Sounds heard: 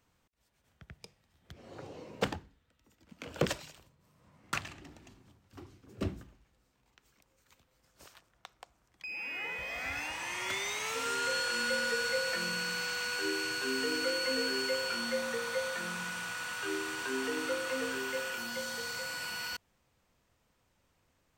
door open close, phone ringing, vacuum cleaner